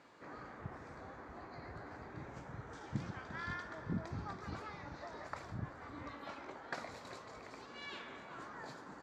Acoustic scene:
park